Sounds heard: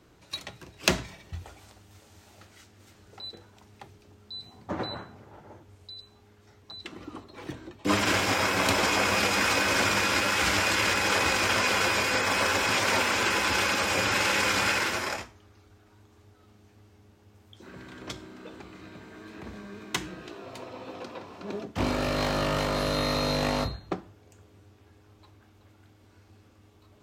coffee machine, cutlery dishes